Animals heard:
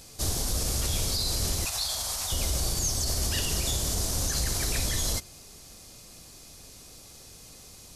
American Robin, Gray Catbird